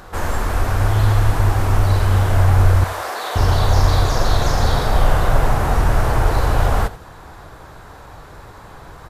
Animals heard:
Blackburnian Warbler, Ovenbird, Red-eyed Vireo